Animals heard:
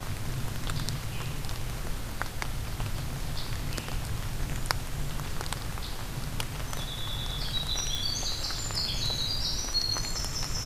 Scarlet Tanager, Winter Wren